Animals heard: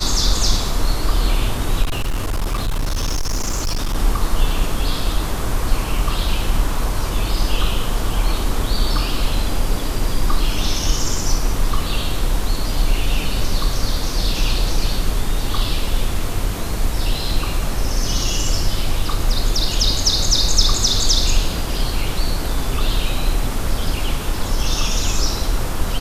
Black-throated Green Warbler, Eastern Wood pewee, Northern Parula, Ovenbird, Red-eyed Vireo, Unknown Mammal